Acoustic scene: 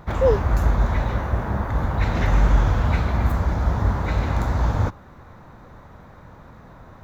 street